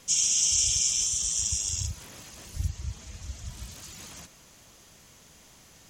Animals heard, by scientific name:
Cicada barbara